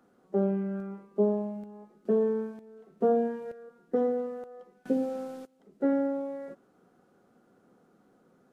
Piano sounds - individual keys as named
Instrument, Pitch